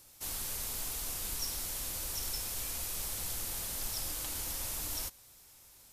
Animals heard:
Red Squirrel